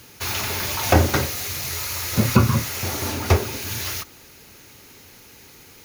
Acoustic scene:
kitchen